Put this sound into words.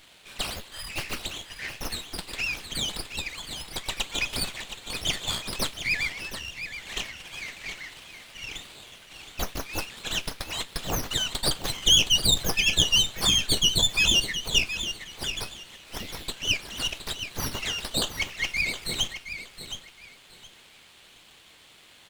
Blackcap singing amazingly, other birds in background, just a couple minutes. I recorded several hours of this which I can upload if you really like, that would give me be the perfect excuse to get on top of the uploaders :-)